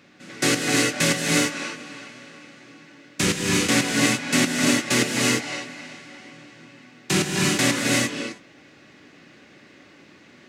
An energetic chord shot repeated several times. Sounds like throwing some sonic fluid in space.
Both synthetic and organic.
Would fit for house or trance or any kind of music as long as you like synthesizers.
123bpm
House, Trance, Shot, Saturation, Power, Deep, Energy, Synth, Chords, Burst, Tape, Wide, 123bpm, Punch, Loud, Character, Crunch, Pad